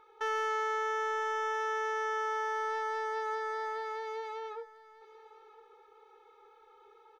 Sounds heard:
wind instrument and woodwind instrument, musical instrument, music